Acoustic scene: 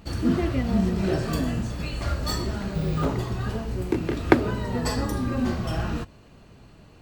restaurant